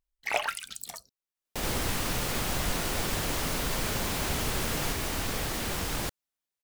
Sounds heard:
splash and splatter, liquid